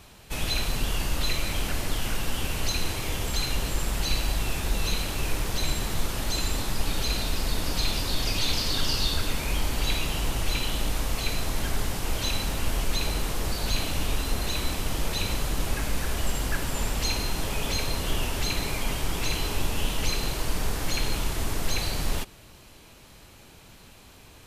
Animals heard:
American Robin, Eastern Wood pewee, Ovenbird, Scarlet Tanager, Tufted Titmouse